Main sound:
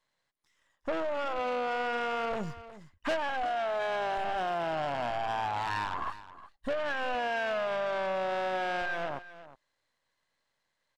sigh